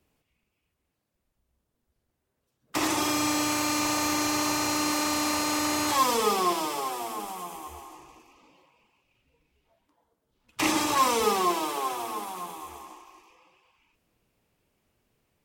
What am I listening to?
Metal Punch 01 Cleaned
robot, motor, machine, pump, spool, hydraulic, robotic, factory, machinery, industrial, mechanical, whir